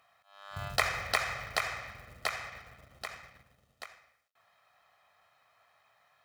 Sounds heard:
clapping, hands